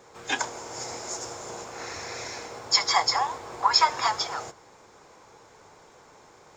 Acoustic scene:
car